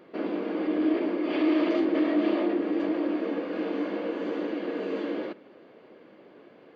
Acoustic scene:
subway